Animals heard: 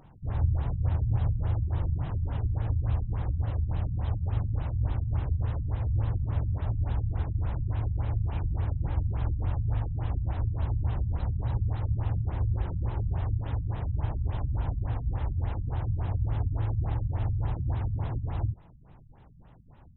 Common Yellowthroat, Cooper's Hawk, Ovenbird, Red-eyed Vireo